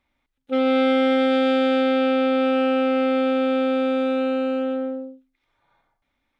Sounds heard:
wind instrument and woodwind instrument, musical instrument, music